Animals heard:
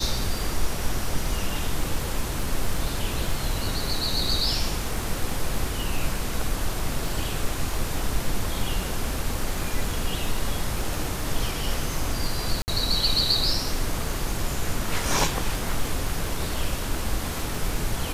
Black-throated Blue Warbler, Black-throated Green Warbler, Ovenbird, Red-eyed Vireo